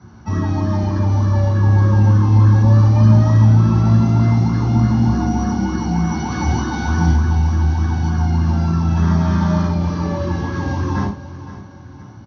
Firetruck engine and siren
Real engine sound from inside firetruck while responding to emergency call.